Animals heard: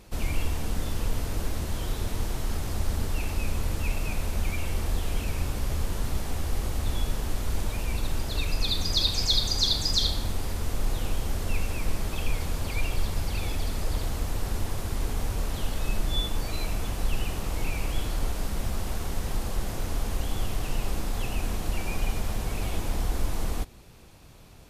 American Robin, Blue-headed Vireo, Hermit Thrush, Ovenbird